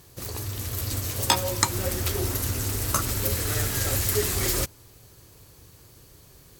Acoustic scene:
restaurant